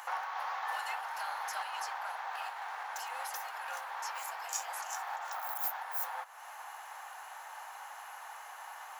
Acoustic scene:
car